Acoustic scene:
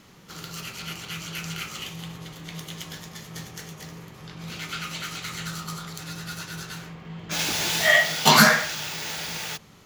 restroom